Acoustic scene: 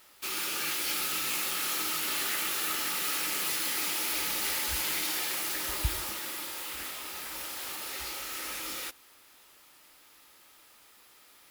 restroom